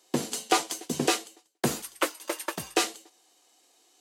Old skool jungle break.